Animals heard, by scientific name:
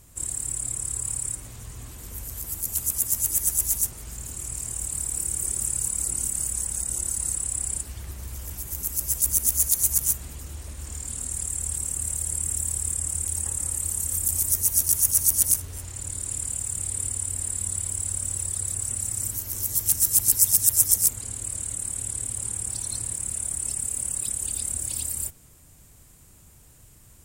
Pseudochorthippus parallelus